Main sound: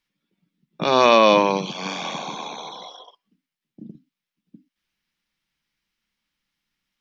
sigh